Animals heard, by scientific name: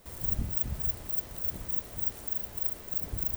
Metrioptera brachyptera